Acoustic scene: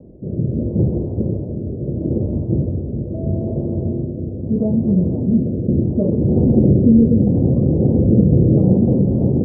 bus